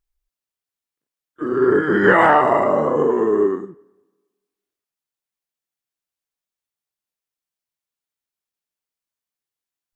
Heavy metal scream I recorded, I added a little bit of reverb, did a noise reduction, and added a low pass filter to make it a bit more pretty.